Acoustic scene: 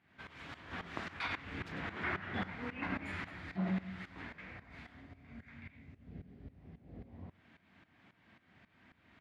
elevator